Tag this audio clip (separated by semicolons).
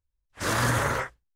beast; beasts; creature; creatures; creepy; growl; growls; horror; monster; noises; processed; scary